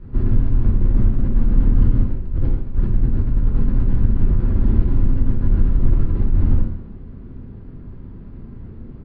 UFO encounter, Fake or real
A UFO encounter. The trick is though, you have to decide if it is true or false.
screech, human